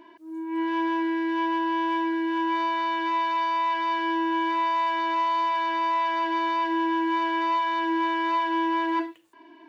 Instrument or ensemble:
baroque tenor recorder